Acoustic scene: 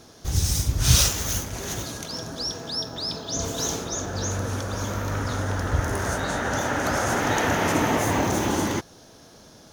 residential area